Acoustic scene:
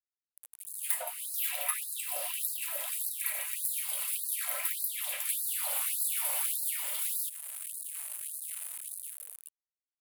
restroom